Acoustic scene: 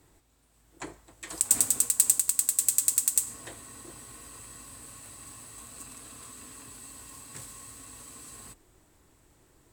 kitchen